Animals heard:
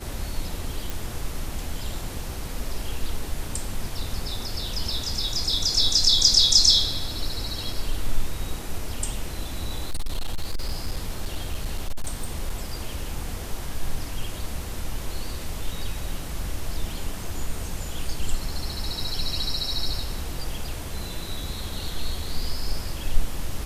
Black-throated Blue Warbler, Blackburnian Warbler, Eastern Chipmunk, Eastern Wood pewee, Ovenbird, Pine Warbler, Red-eyed Vireo